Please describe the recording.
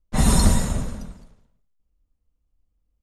Magic fire spell Cast. Created with Logic's Alchemy Synthesizer.